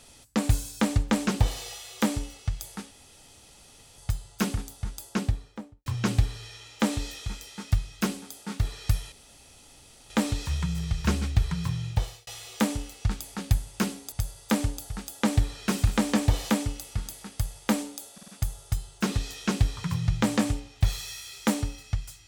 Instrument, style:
drum kit, funk